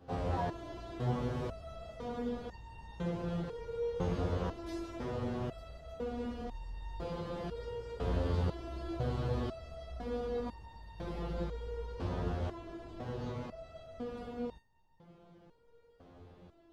Tel Aviv Israel - Street ambience during summer afternoon
Small street in the city of Tel Aviv, Israel during a summer afternoon. Some cars pass by and people talking and going about their daily life.
Recorded from 4th floor window with a Sennheisser MKE 600 on a Zoom H5.